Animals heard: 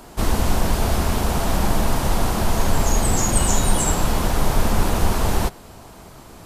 Blackburnian Warbler, Hermit Thrush